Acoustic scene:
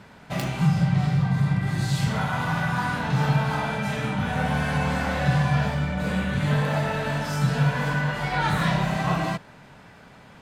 cafe